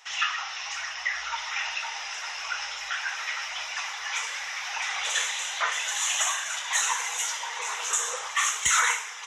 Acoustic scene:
restroom